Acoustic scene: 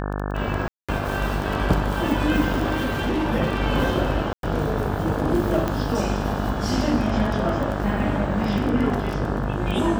subway station